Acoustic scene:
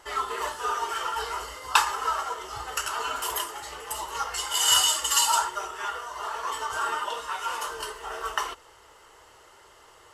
crowded indoor